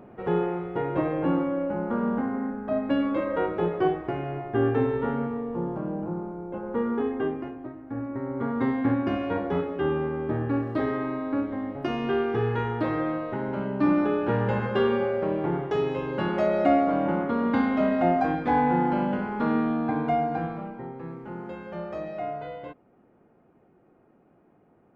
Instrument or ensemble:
solo piano